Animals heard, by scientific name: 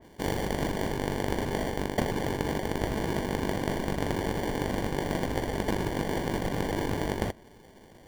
Leptophyes punctatissima